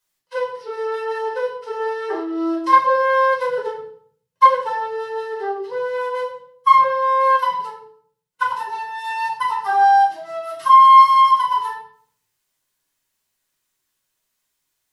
Western Concert Flute 07 - 150bpm - G - New Nation
trap, smooth, music, wind, loop, fun, eastern, recording, woodwind, hip-hip, wood-wind, instrument, rnb, flute, rap, live